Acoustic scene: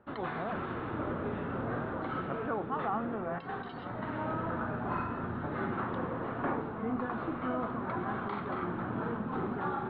crowded indoor